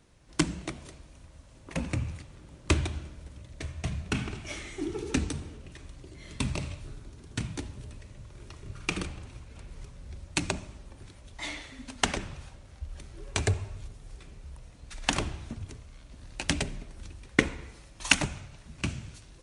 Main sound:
laughter